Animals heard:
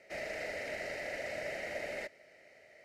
Red Squirrel